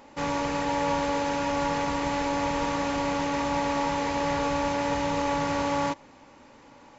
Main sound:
fan